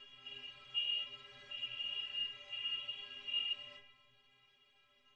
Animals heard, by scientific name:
Boana bischoffi, Leptodactylus latrans, Physalaemus cuvieri, Sphaenorhynchus surdus